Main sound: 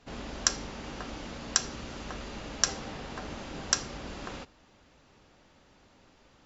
valve